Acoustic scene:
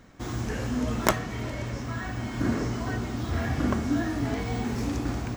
cafe